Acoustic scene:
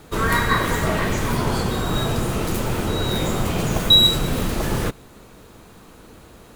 subway station